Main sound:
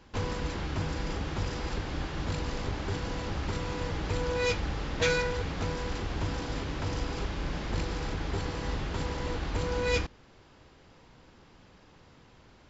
slide rail